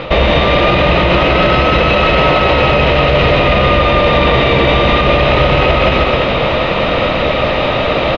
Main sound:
pump